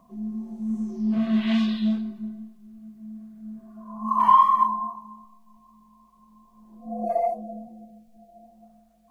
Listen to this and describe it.
chant of the motherboard
Sounds generated by assigning the "wave out" or "line out" signal of the soundcard to a track in FL, and turnin it up. This acts as a digital delay effect with infinite feedback and a very high cycle rate.
Basically The noise (similar to pink noise) is produced by the soundcard and the resonance is produced by the low pass filter and the convolution reverb mapping of the Waldassen Cathedral.